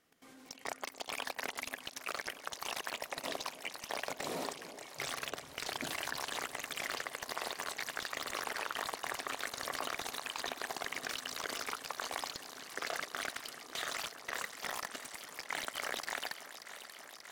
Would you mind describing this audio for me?
recorded while stirring noodles with tomatoes sauce in a pot
greasy, stirring, snort, slick, slime, noodles